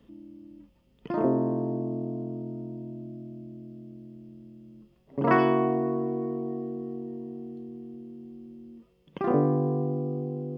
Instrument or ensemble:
electric guitar